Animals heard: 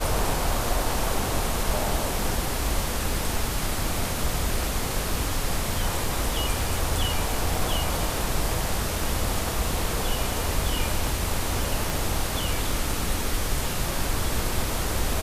American Robin